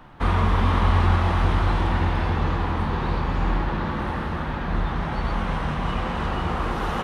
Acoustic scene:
street